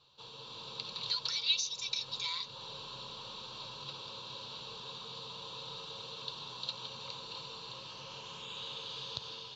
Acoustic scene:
car